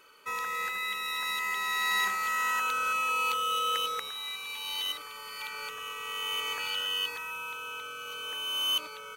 Metal Windchime (Processed) - A MakeNoise Morphagene Reel
A high-pitched, metal windchime, sent through some granular processing software. The reel is divided into two, long halves: one with the sound playing forwards and one with it playing in reverse. This means I can easily switch from forward to reverse without tuning issues, simply by applying CV to the Morphagene's 'Slide' control.
bell, chime, chimes, chiming, clang, ding, fairy, jingle, magic, make-noise, makenoise, metal, metallic, mgreel, morphagene, percussion, ping, reel, ring, ringing, sparkle, sparkly, spell, ting, tinkle, tinkling, tinkly, wind-chime, windchime